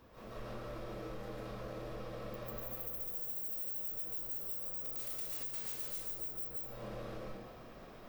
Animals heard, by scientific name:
Isophya rectipennis